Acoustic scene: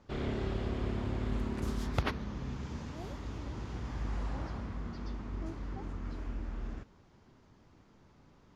street